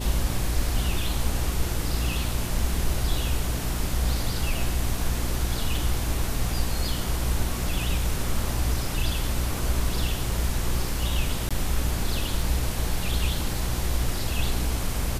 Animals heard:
Red-eyed Vireo